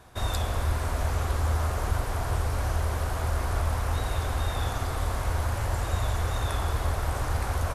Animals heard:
Blue Jay